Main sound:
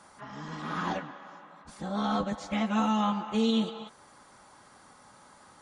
speech